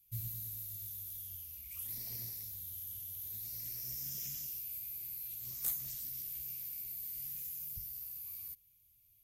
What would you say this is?
Recorded sound of drone for a performance
drone, flying, professionally